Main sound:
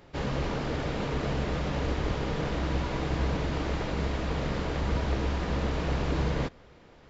fan